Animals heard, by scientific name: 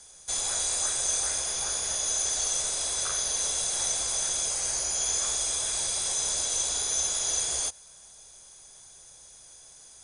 Leptodactylus notoaktites